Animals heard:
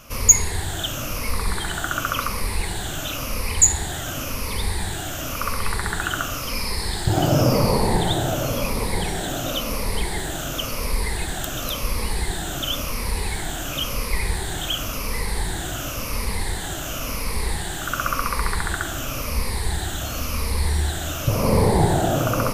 Black-headed Grosbeak, Northern Flicker, Orange-crowned Warbler, Pacific-slope Flycatcher